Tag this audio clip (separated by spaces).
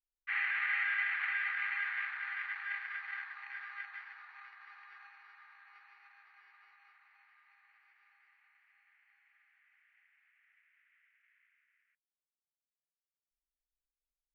ambience ambient atmosphere bitcrushed calm cry ghost haunting howl noise sad spooky sunvox